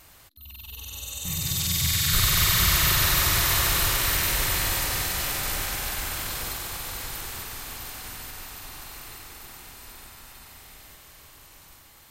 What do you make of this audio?
digifishmusic Eastern Whipbird 4X Slower airdigitize-rwrk
remix of "Eastern Whipbird 4X Slower" added by digifishmusic.
slow down, edit, delay, filter, digital reverb
robot, illbient, sky, space, soundtrack, air, score, ambience, effect, ambient, digital, sinister, reverb, abstract, sci-fi, soundesign, pad, cyborg, processed, crash, remix, electro, scary, astral, delay, fx, bird, film, alien, atmosphere